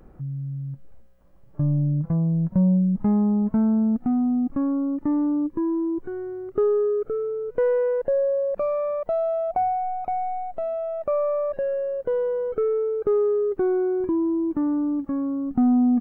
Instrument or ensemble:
electric guitar